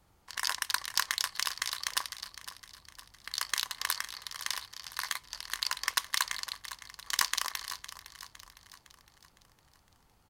Tic Tac sound fast
Playing with the last tic-tac from the box at a fast pace
playing, box, fast, plastic, tic-tac